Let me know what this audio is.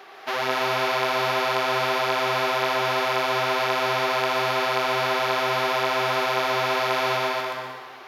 Detuned sawtooth waves
saw, detuned